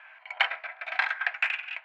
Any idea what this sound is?
A quarter is inserted into the coin slot then lands in the coin return.